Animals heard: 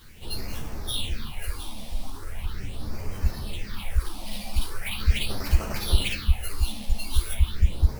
Ovenbird, Rose-breasted Grosbeak, Ruffed Grouse, Scarlet Tanager, Wood Thrush